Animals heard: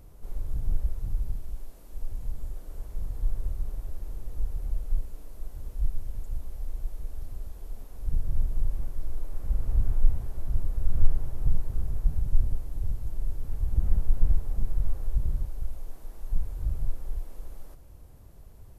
White-crowned Sparrow